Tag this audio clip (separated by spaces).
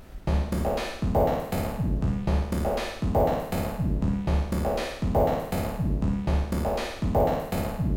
electronic loop percussion